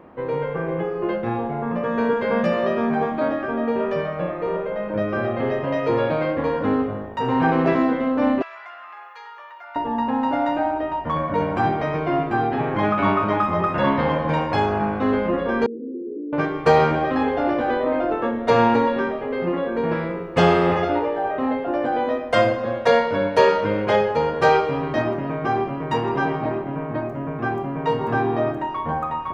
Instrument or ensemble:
solo piano